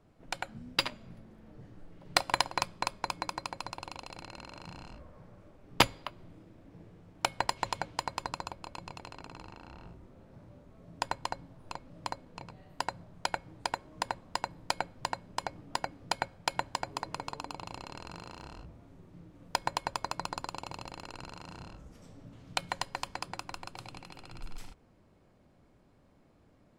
And what about this other kitchen add?
I stood over 5 min repeating this stupid movement with the coffee dish. Funny too!